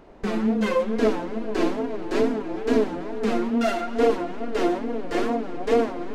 080bpm OrchSynthLoop
Synth, Loop, Orchestra, 080bpm